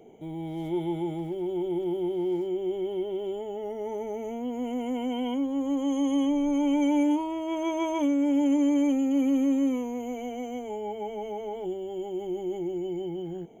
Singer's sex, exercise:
male, scales